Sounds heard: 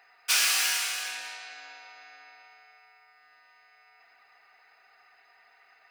hi-hat, cymbal, percussion, musical instrument, music